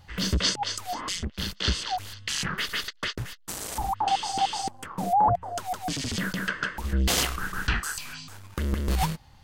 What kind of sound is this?
One in a series of 4-bar 100 BPM glitchy drum loops. Created with some old drum machine sounds and some Audio Damage effects.
digital, 4-bar, 100-bpm, sound-design, glitch, loop, beat, bass, snare, drum